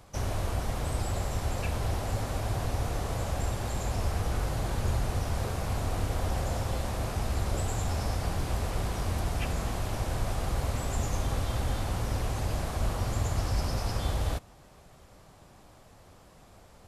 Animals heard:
Black-capped Chickadee, Common Grackle